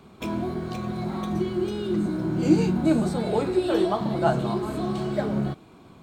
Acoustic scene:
restaurant